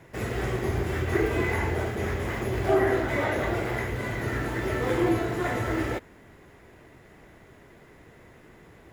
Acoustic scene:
crowded indoor